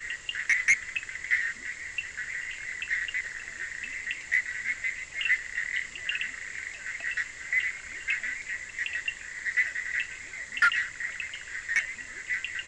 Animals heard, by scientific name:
Boana bischoffi, Leptodactylus latrans, Physalaemus cuvieri, Sphaenorhynchus surdus